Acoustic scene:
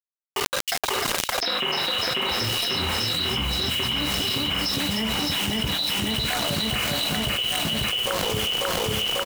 restroom